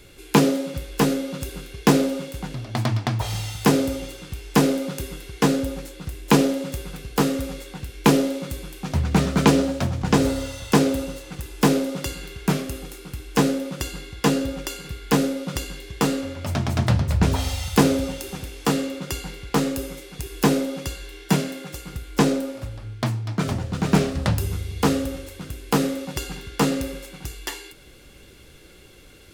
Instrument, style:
drum kit, rock